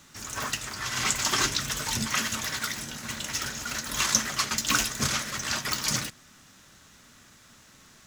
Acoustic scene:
kitchen